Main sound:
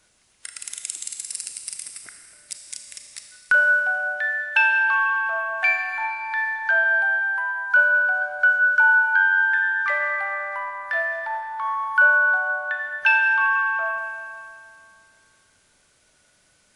bell